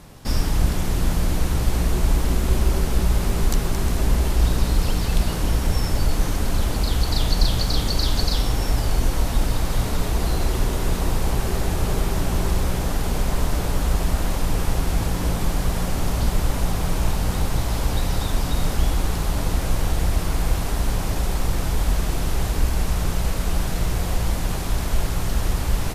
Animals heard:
American Goldfinch, Black-throated Green Warbler, Ovenbird